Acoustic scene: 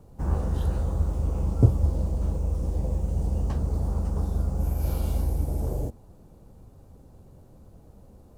bus